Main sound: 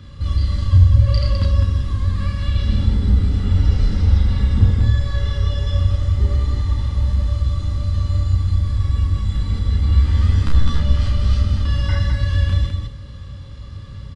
mosquito